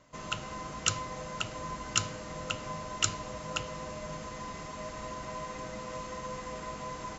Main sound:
valve